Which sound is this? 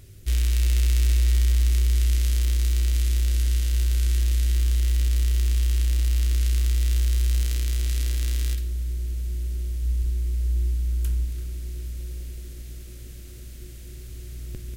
je shaver
Recording of shaving with an electric razor
motor, buzz, shaving